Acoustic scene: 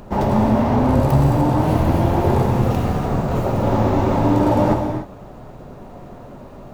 bus